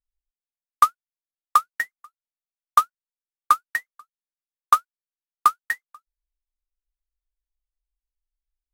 synthesised hi-pitched percussion basic loop
percussion, synthetic